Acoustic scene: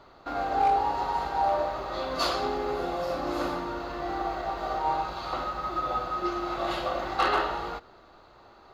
cafe